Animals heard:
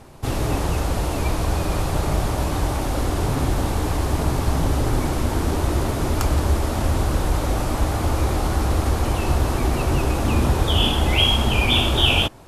Baltimore Oriole, Scarlet Tanager